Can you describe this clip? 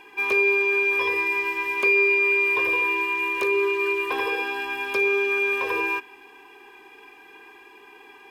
Antique table clock (probably early 20th century) chiming seven times.